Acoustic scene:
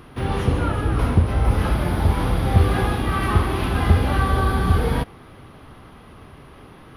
cafe